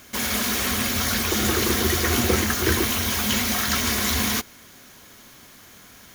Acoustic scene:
kitchen